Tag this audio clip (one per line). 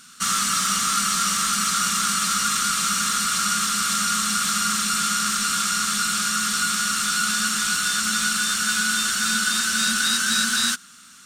AmbientPsychedelic
ExperimentalDark
Noise